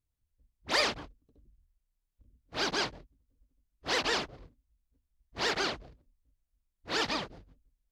Simple vinyl record scratches using a turntable.